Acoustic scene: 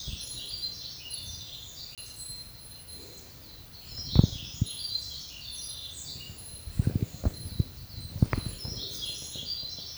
park